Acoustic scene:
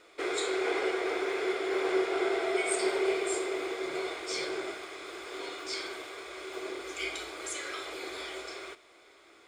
subway